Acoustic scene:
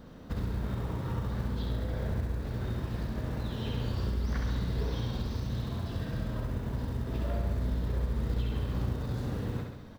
residential area